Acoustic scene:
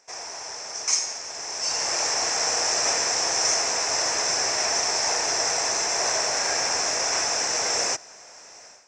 street